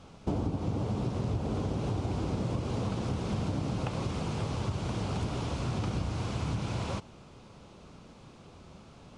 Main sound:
thunder